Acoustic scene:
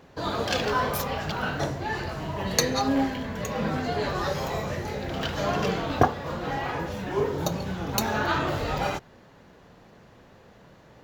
crowded indoor